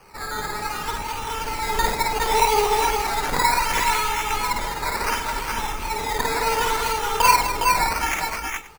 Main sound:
mosquito